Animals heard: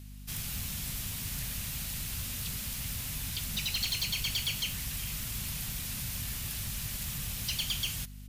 Mariqua Sunbird